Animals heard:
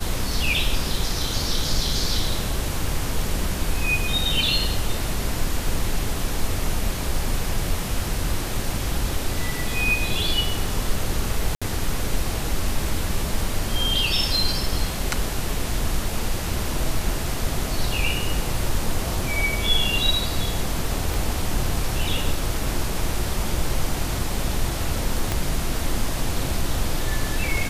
Hermit Thrush, Ovenbird, Red-eyed Vireo